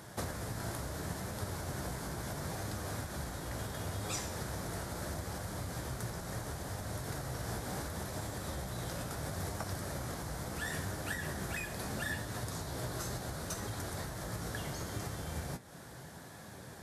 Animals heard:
Gray Catbird, Veery, Yellow-bellied Sapsucker